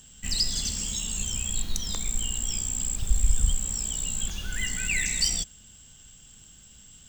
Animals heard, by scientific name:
Pteronemobius heydenii